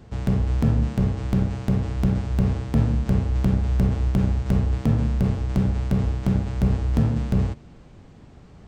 DOIZY HADRIEN 2018 2019 FrenchTechnO
Tonight, your best mate got you tickets for a wicked party in the woods. There's a new French musician playing. You try to get into it...
I am still far from being a musician but I tried to emulate the kind of music I used to like. I combined three "synthetic" sounds I generated thanks to Audacity. First, a rhythm track made from a cow bell sound at a 184 bpm tempo and 6 pulses by beat. The pitch is pretty low to avoid to keep the bell sound. Then I added another low-pitch sinusoidal sound with a Paulstretch effet for the bass. And finally, I used a distortion effect ( hard overdrive) on a higher-pitch sound to get this result.
Code typologie de Schaeffer : X ''
Masse : Sons "cannelés"
Timbre harmonique : sombre
Grain : plutôt lisse
Allure : vibrato sur un des sons.
Dynamique : attaque abrupte
Profil mélodique : variations scalaires et serpentines
trance, techno, club, rave